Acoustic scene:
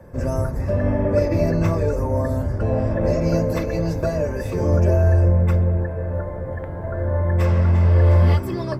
car